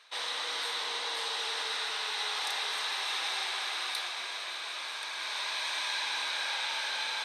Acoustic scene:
subway station